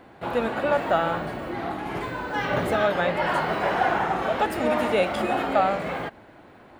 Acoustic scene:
crowded indoor